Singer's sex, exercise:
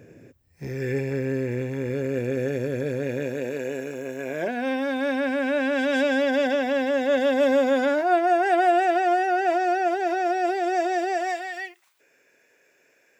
male, long tones